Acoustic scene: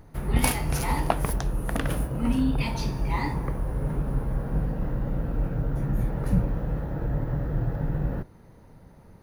elevator